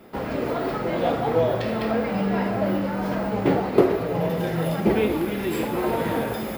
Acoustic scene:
cafe